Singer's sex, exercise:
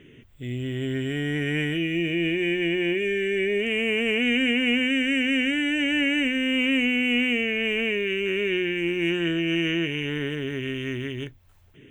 male, scales